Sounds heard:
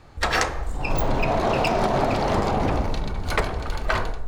door, domestic sounds and home sounds